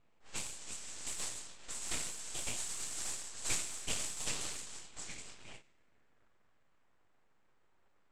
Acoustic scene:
restroom